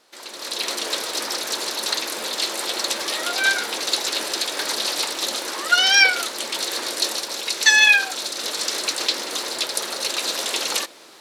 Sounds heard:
meow, cat, domestic animals and pets, animal